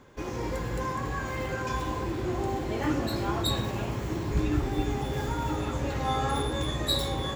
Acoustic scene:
restaurant